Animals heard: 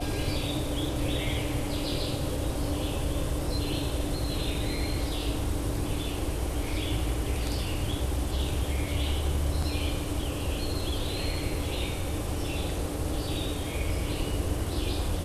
Eastern Wood-Pewee, Red-eyed Vireo